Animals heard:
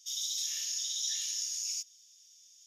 Mealy Parrot